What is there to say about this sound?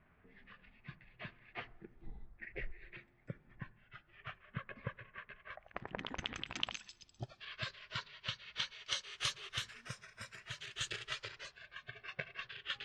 Old hound dog panting - then shakes off
This is an old hound dog wiggling on his back on the ground panting heavily. He does that dog shake thing mid way.
breathing, dog, panting, hound